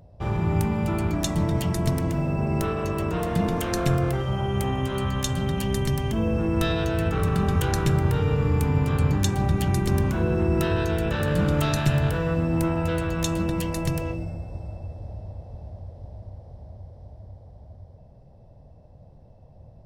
After Voyage 01
a short piece of music
electronic, soft, music, short, theme